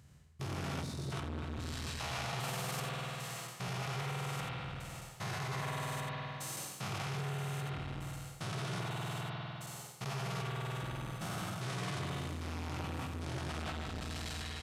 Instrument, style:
drum kit, country